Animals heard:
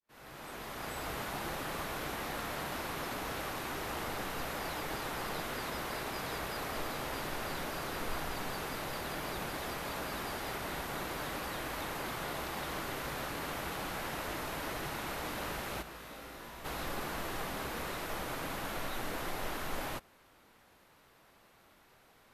American Pipit, Gray-crowned Rosy-Finch, unidentified bird